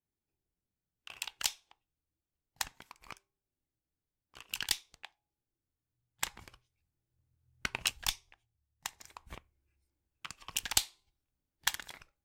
Releasing the magazine of my 9mm Taurus G2c. Recorded indoors using a Blue-Yeti microphone. Cleaned in Audacity.